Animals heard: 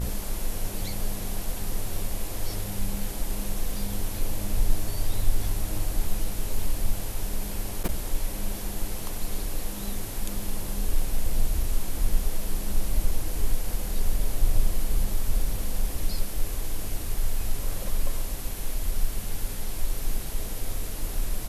Hawaii Amakihi